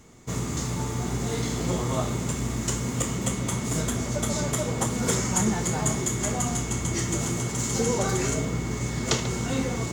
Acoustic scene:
cafe